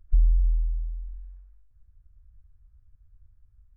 low thump
A low booming bass hit. Started life as a drop of water. Everything went downhill from there.
bass, beat, boom, deep, drip, drum, hit, kick, low, percussion, rumble, sub, thump